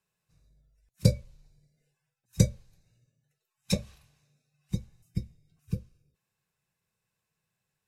Sounds of a suction cup.